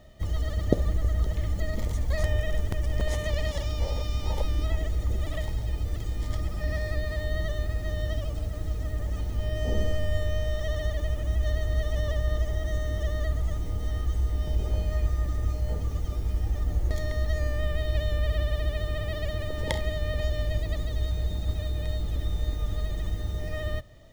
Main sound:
mosquito